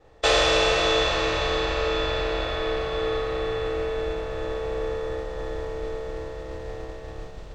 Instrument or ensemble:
clash cymbals